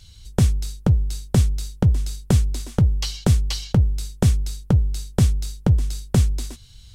Sicily House alt Intro
Sicily House Beats is my new loop pack Featuring House-Like beats and bass. A nice Four on the Floor dance party style. Thanks! ENJOY!
bassy, dance, four-on-the-floor, italy, beat, chilled-house, house, 125bpm